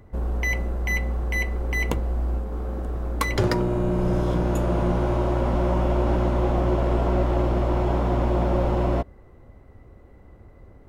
Yum! Time for a Hot Pocket!
beep, microwave, end